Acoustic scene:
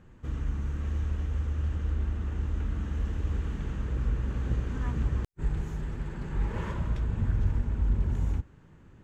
car